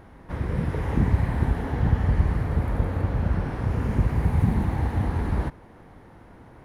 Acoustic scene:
street